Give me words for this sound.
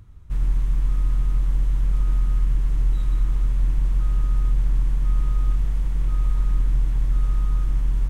A mostly loopable sound that consists mostly of a reversing truck's beeper. This recording took place at our local Wendy's drive through window, as we were waiting for our food to be delivered to the window.